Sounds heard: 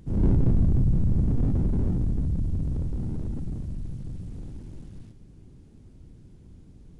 fire